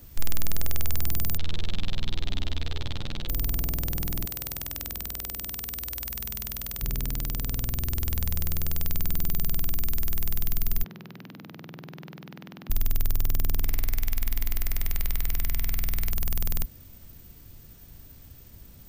Sounds intended for a sound experiment.
derived from this sound:
Descriptions will be updated to show what processing was done to each sound, but only when the experiment is over.
To participate in the sound experiment:
a) listen to this sound and the original sound.
b) Consider which one sounds more unpleasant. Then enter a comment for this sound using the scores below.
c) You should enter a comment with one of the following scores:
1 - if the new sound is much more unpleasant than the original sound
2 - If the new sound is somewhat more unpleasant than the original sound
3 - If the sounds are equally unpleasant. If you cannot decide which sound is more unpleasant after listening to the sounds twice, then please choose this one.
4 - The original sound was more unpleasant
5 - The original sound was much more unplesant.
image-to-sound, sound-experiment, databending, experimental, unpleasant